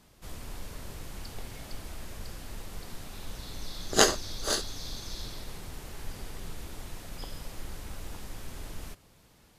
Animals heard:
Ovenbird